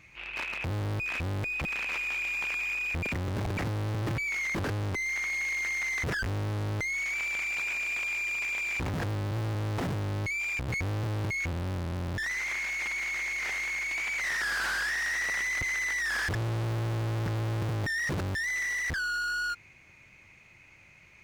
radio circuit bending 2
Noisy sounds recorded from a circuit-bent radio transistor
ciruit-bending, lo-fi, radio